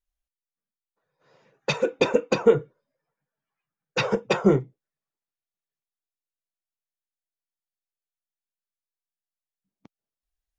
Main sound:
cough